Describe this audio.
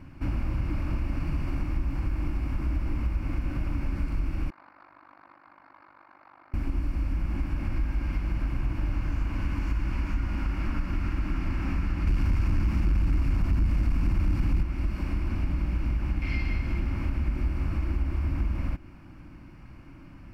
Soundscape recording made from the center of the Turia Garden in Valencia after midnight. The traffic flows around the garden and there is a constant change with the moving sounds of cars, motorbikes, some sirens, trucks.
Recorded with head-worn binaural Soundman OKM microphones.